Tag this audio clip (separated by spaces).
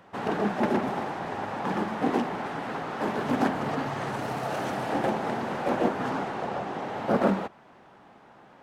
field-recording Tascam NTG4 wikiGong traffic-noise mic bridge WS6 Rode DR-100-Mk3 wind traffic noise San-Francisco Golden-Gate-Bridge road-noise